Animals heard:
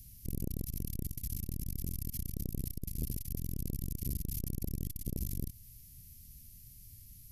House Finch